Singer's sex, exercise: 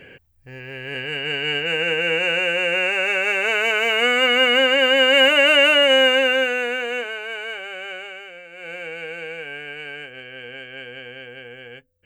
male, scales